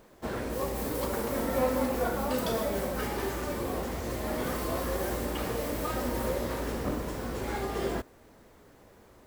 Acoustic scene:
restaurant